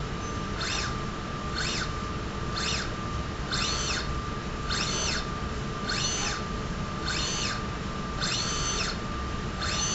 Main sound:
slide rail